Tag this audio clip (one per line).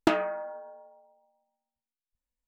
1-shot
drum
multisample
tom
velocity